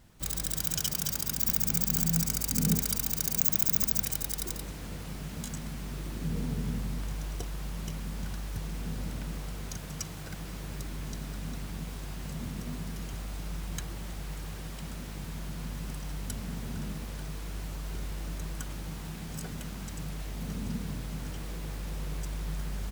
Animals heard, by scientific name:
Odontura glabricauda